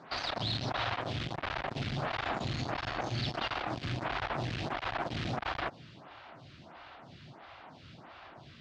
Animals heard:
Brown Creeper, Eastern Wood pewee, Louisiana Waterthrush